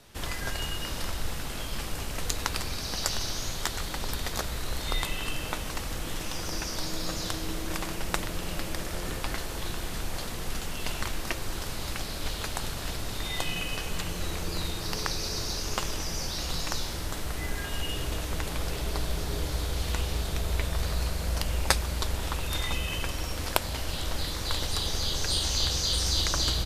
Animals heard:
Black-throated Blue Warbler, Chestnut-sided Warbler, Ovenbird, Wood Thrush